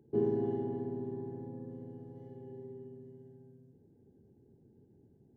horror-effects hit suspense metal impact metallic percussion